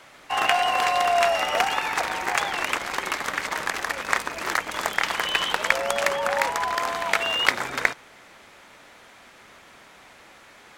applause cheer medium crowd ext close outdoor festival performance
applause, cheer, close, crowd, ext, festival, medium, outdoor